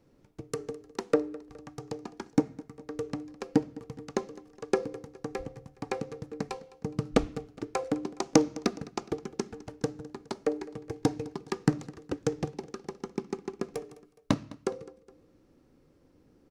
A short recording of my friend drummer who had fun playing his bongos. It would be awesome if you could share some link to your music if you use this sample in your music.
bongos, drums, Electro, home-studio, percussion, percussive, RE320, Voice